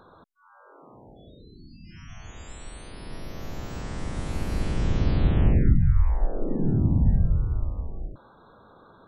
[AudioPaint] physics note
Created with AudioPaint from old photo of my physics notebook and a pen, and a shadow of the pen on the note in an almost dark room.
audiopaint, image-to-sound